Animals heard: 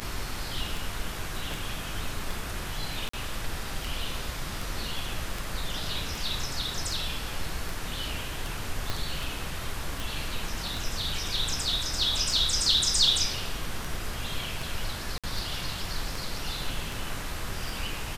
Ovenbird, Red-eyed Vireo